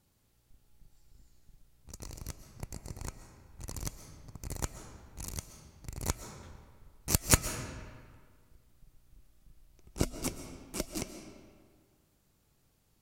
Sounds from a tool used to make balls of ice cream. // Sonidos de un cacharro para hacer bolas de helado.
flickr, noise, ice-cream, tool